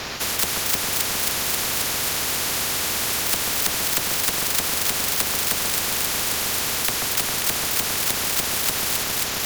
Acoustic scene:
kitchen